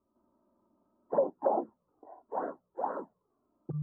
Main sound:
sniff